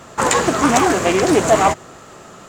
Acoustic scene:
park